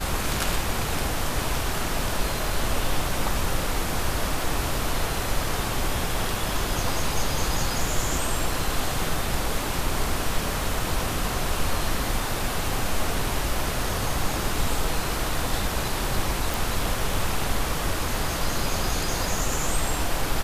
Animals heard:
Blackburnian Warbler